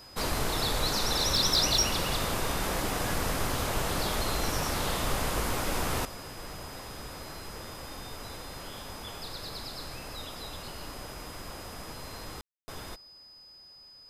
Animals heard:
Fox Sparrow, MacGillivray's Warbler, Mountain Chickadee